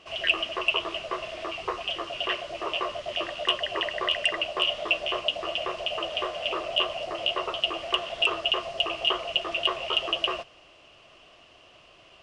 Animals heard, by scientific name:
Boana bischoffi, Boana faber, Sphaenorhynchus surdus